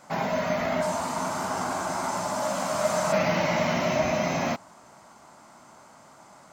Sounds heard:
vacuum cleaner